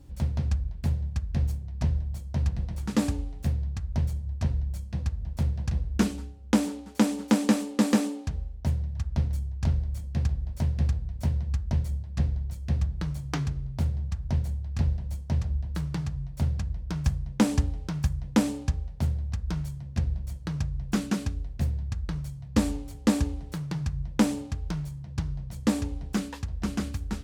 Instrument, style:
drum kit, jazz